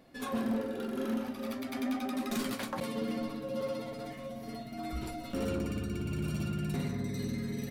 Rhythmical Vibrations
This sound is of an extended technique for classical guitar called
Rhythmical Vibration R.V
Classical, Extended, Guitar, Rhythmical, technique